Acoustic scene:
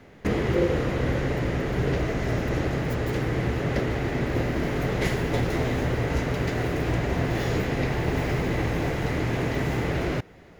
subway